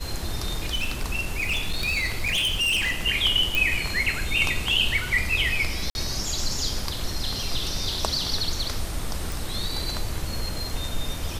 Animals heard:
Black-capped Chickadee, Black-throated Blue Warbler, Chestnut-sided Warbler, Hermit Thrush, Ovenbird, Rose-breasted Grosbeak